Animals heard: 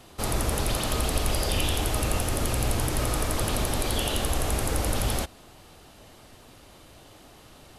Red-eyed Vireo, Wood Thrush